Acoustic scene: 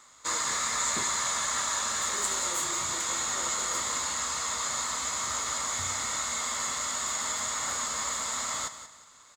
kitchen